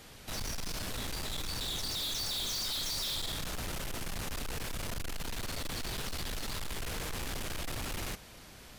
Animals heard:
Canada Warbler, Ovenbird